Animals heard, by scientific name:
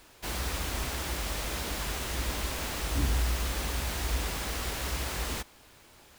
Leptophyes albovittata